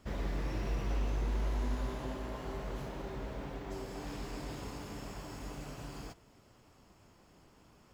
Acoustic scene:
street